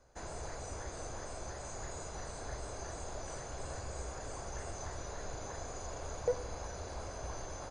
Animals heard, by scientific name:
Boana faber